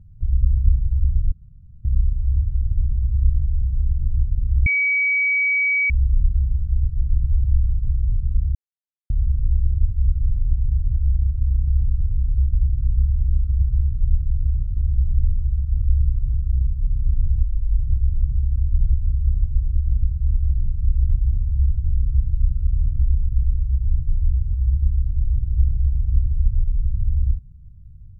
Deep Space Ambiance
Alien, Ambiance, Deep, Electronic, Futuristic, Futuristic-Machines, Landing, Machines, Mechanical, Noise, Sci-fi, Space, Spacecraft, Spaceship, Take-off, UFO